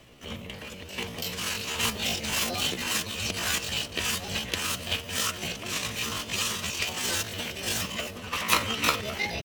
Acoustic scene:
kitchen